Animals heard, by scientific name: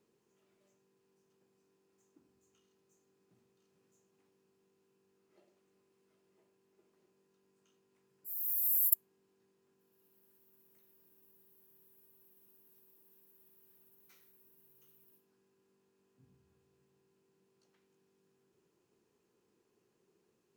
Poecilimon sanctipauli